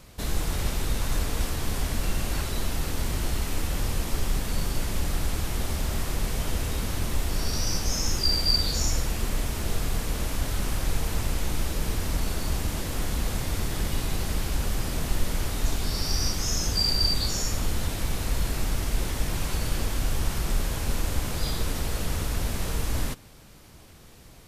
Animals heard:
Black-throated Green Warbler, Hermit Thrush